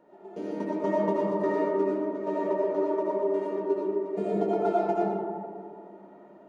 126 mellow stutter 2
electronic, music, rhythm, loop, synth